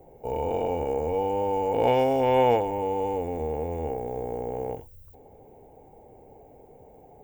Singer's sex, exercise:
male, arpeggios